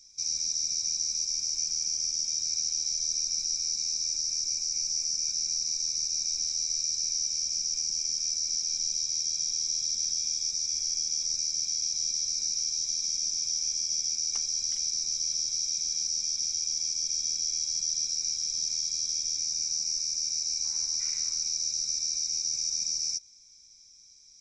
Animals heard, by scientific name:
Boana albopunctata